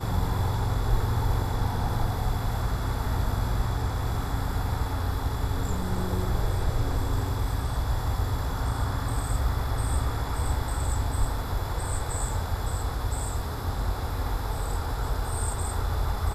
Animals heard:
Cedar Waxwing